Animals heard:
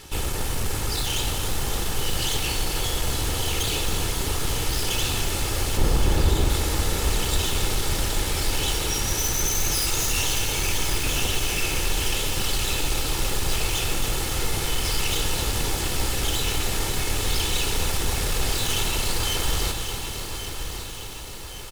Black-throated Green Warbler, Hermit Thrush, Ovenbird, Red-eyed Vireo, Scarlet Tanager